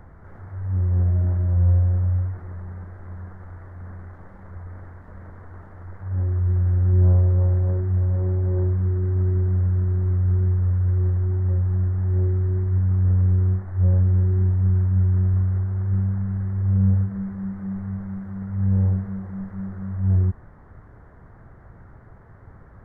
cymbal lo02
A few very strange tracks, from a down-pitched cymbal.